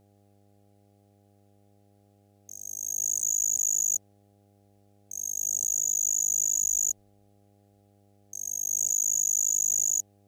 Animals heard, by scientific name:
Pteronemobius heydenii